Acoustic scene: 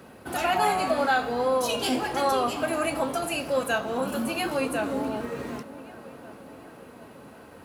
cafe